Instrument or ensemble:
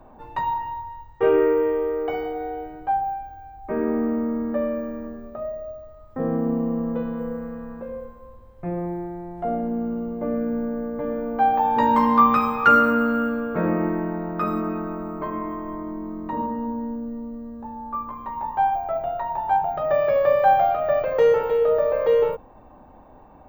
solo piano